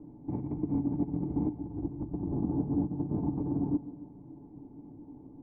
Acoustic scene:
subway